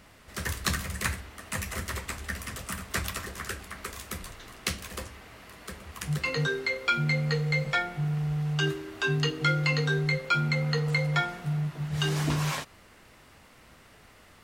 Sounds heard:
keyboard typing, phone ringing